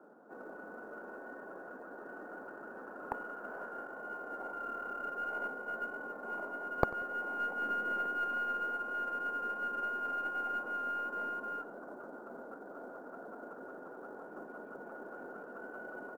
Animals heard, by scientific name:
Quesada gigas